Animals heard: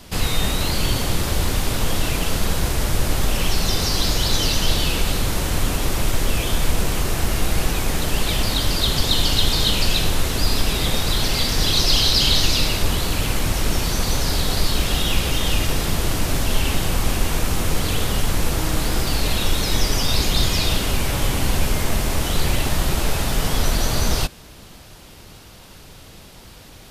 Chestnut-sided Warbler, Eastern Wood pewee, Mourning Warbler, Ovenbird, Red-eyed Vireo, Veery